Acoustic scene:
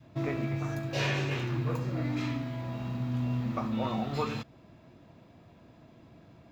crowded indoor